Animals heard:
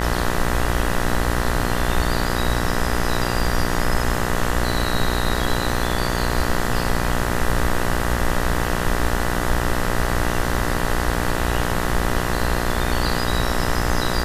Winter Wren